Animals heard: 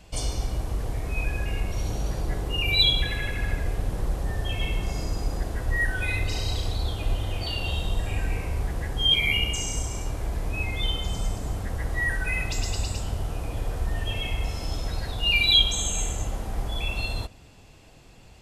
Veery, Wood Thrush